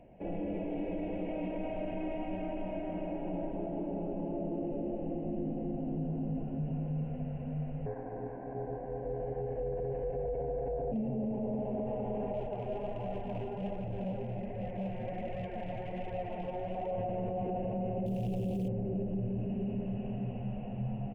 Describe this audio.
haunted space sound created using tones generated and modified in Audacity
creepy, ghost, Gothic, Halloween, haunted, phantom, scary, ship, sinister, space, spectre, spooky, station, terror